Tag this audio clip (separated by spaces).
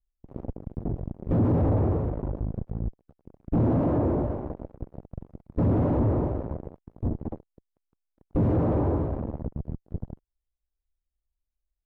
cinematic impact distortion bang horror percussion trashed strike processed explosion pop smack sci-fi drop pow boom shield saturated hit scary percussive industrial